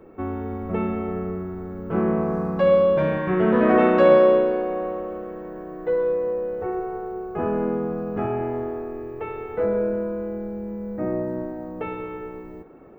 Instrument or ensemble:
solo piano